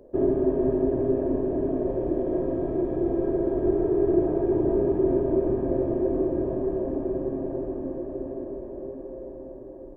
Drone created by convoluting an artillery gunshot with some weird impulse responses.